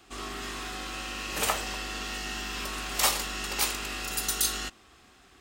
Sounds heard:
coffee machine, cutlery dishes